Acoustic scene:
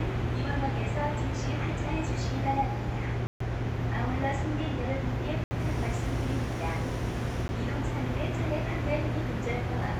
subway